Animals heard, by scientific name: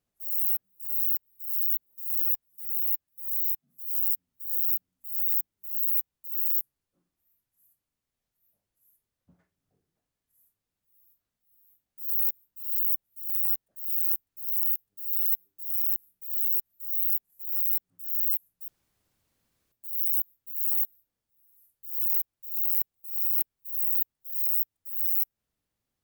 Uromenus brevicollis